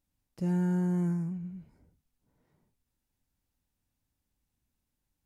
Female Vocal SIngle Note F
Single notes sung and recorded by me. Tried to name the pitch so you could organize it better
female, sing